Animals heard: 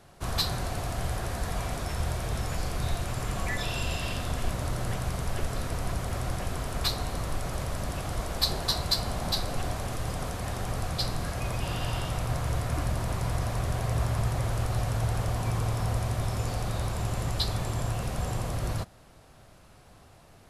Red-winged Blackbird